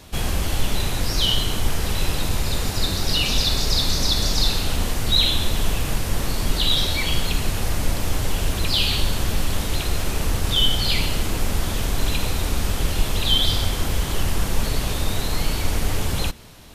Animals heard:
American Robin, Blue-headed Vireo, Eastern Wood pewee, Ovenbird, Scarlet Tanager